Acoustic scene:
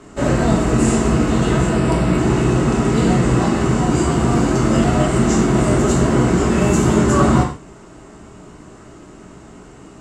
subway